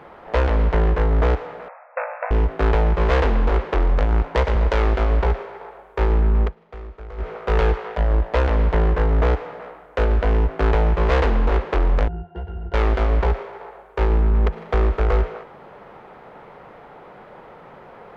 CENTAURI BASS
bass, Dub, dubstep, edm, effect, free-bass, LFO, low, sub, wobble, Wobbles